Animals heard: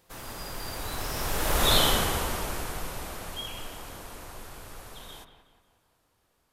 Black-throated Green Warbler, Blue-headed Vireo